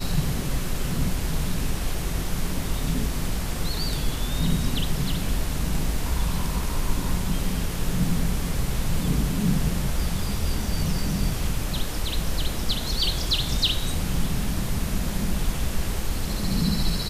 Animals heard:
Eastern Wood pewee, Ovenbird, Pine Warbler, Yellow-bellied Sapsucker, Yellow-rumped Warbler